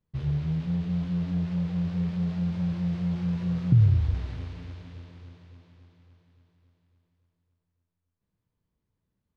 A bassy charging up sounds, for example for a futuristic weapon or generator.